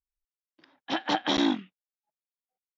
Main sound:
throat clearing